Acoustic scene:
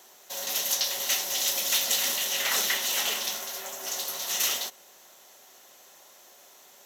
restroom